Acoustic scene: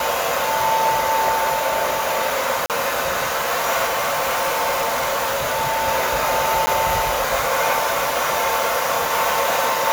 restroom